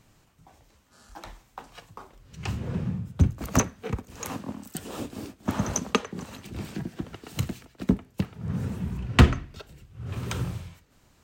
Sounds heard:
footsteps, wardrobe drawer open close